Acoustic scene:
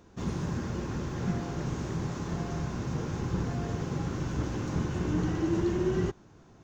subway